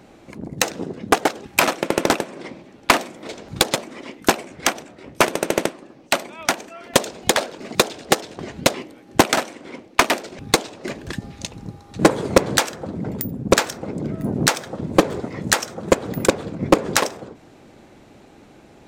Windy Desert Gun Battle
Soldiers shooting at targets in the sand.